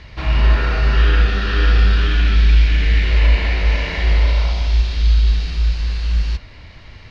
Inspired by amliebsch's "voice from hell" sound, I decided to take a crack at making something similar. This was made with my own voice. If you want to know what it's saying, it's:
To invoke the hive-mind representing chaos.
Invoking the feeling of chaos.
With out order.
The Nezperdian hive-mind of chaos. Zalgo.
He who Waits Behind The Wall.
ZALGO!
Just slowed and pitched down immensely and then with some added reverb to give it the creepy effects that I wanted to. I think it would make a really great ambiance to a creepy horror scene in some creepy abandoned....wherever you would expect to hear these kinds of sounds.
Credits to amliebsch for giving me the idea!